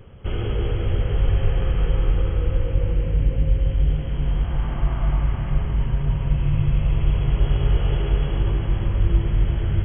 Scary Factory 02
demon, horror, factory, survival-horor, game, creepy, haunted, slender, engine, creak, scary-sounds